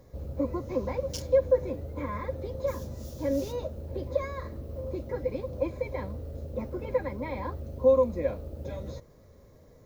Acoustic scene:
car